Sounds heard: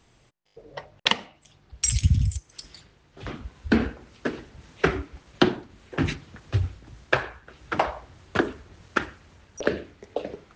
door open close, footsteps, keychain